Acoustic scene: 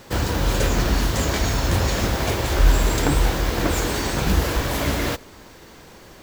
park